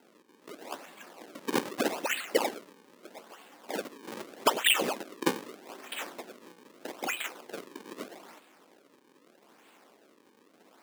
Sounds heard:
bird vocalization and bird call and bird song, bird, wild animals, animal